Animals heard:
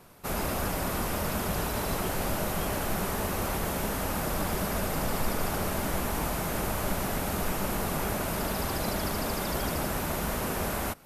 Dark-eyed Junco, White-crowned Sparrow